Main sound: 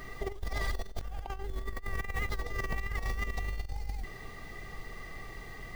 mosquito